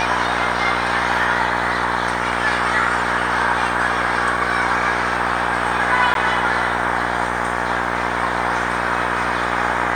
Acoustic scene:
residential area